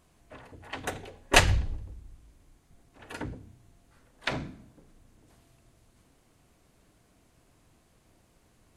Door Open Close
This is a simple door opening and closing about three times. No creaking; very quiet door. Recorded with a Zoom H4.
Door, close, open